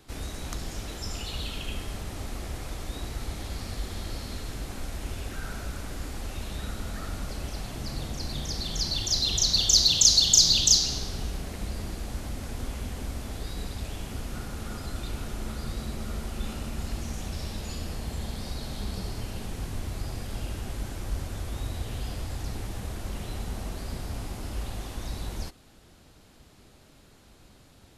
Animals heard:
American Crow, Eastern Wood-Pewee, House Wren, Ovenbird, Red-eyed Vireo